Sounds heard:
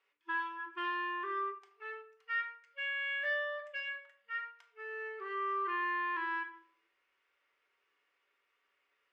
wind instrument and woodwind instrument, musical instrument, music